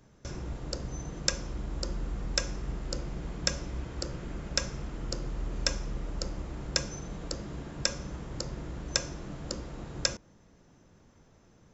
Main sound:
valve